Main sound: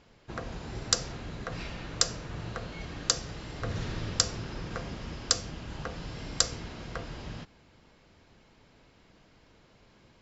valve